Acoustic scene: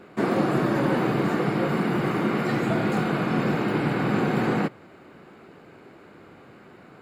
subway